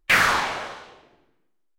Created with Logic drum machine for a video game.